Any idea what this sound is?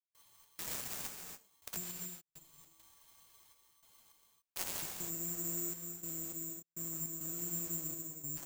House Fly
A fly happened to be in my office, so we had a little recording session.
bug-sound, buzz, buzzing, fly, house-fly, insect